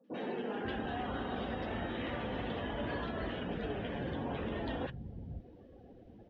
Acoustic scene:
crowded indoor